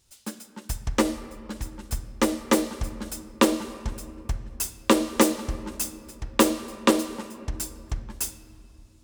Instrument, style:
drum kit, funk